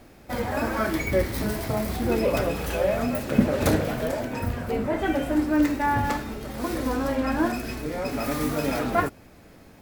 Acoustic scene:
crowded indoor